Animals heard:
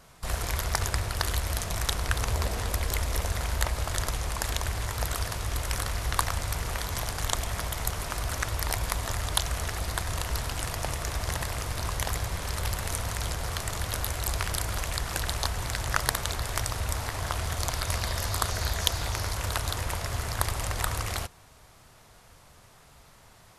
Ovenbird